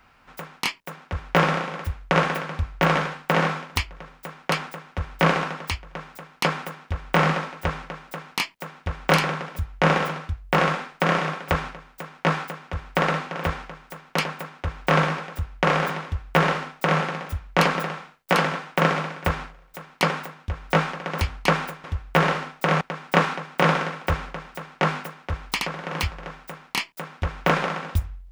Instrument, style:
drum kit, neworleans